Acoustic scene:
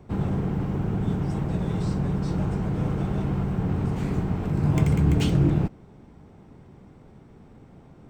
bus